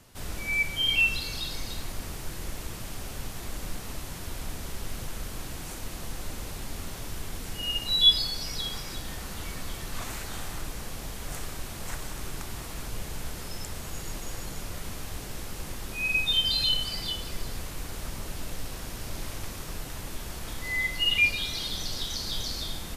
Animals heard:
Hermit Thrush, Ovenbird